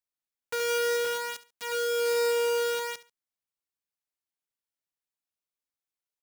Clarinet - Asharp4 - bad-dynamics-tremolo
Part of the Good-sounds dataset of monophonic instrumental sounds.
instrument::clarinet
note::Asharp
octave::4
midi note::58
good-sounds-id::3467
Intentionally played as an example of bad-dynamics-tremolo